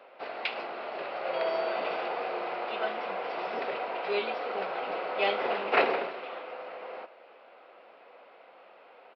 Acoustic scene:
bus